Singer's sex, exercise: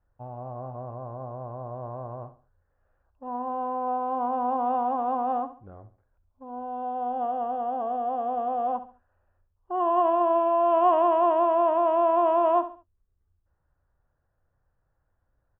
male, long tones